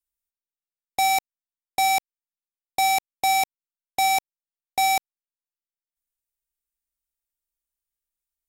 KUMCU Gamze 2019 2020 Checkout
This sound was created using Audacity.
I generated a square tone with a frequency of 770Hz and an amplitude of 0,4 for a duration of 0,2sec to create a scan effect. Then I duplicated this sound 7 times at random times to create the impression of a cashier scanning several products. I used silent noise to fill the blank between the sounds. Finally, I added reverberation to the scanning sound with the following settings :
> size of the room: 40%
> pre-delay: 10ms
> reverberation: 35%
> amortization: 50%
> low tones: 100%
> high tones: 100%
> Wet Gain: -3 dB
> Gain Dry: -1 dB
> stereo width: 100%
Checkout, scan, store